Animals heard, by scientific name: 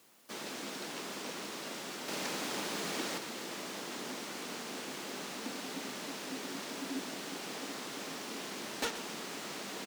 Isophya pyrenaea